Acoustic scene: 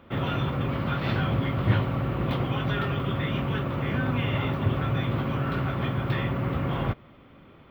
bus